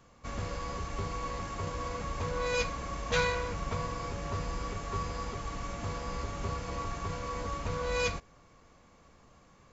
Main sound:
slide rail